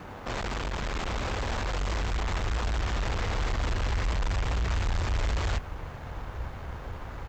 Calidoscopi19 Pont Sarajevo 2
Urban Ambience Recorded at Pont de Sarajevo in April 2019 using a Zoom H-6 for Calidoscopi 2019.
Calidoscopi19, Humans, Monotonous, Nature, Pleasant, Quiet, Simple, SoundMap, Traffic, TrinitatVella